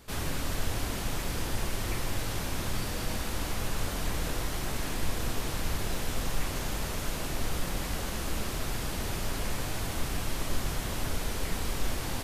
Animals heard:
Black-throated Green Warbler